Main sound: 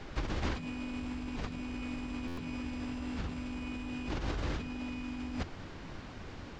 slide rail